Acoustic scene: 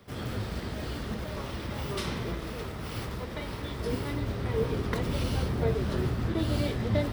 residential area